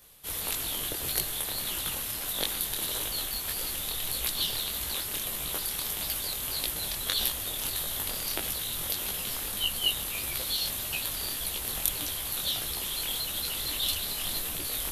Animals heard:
Eurasian Skylark, Hawaii Amakihi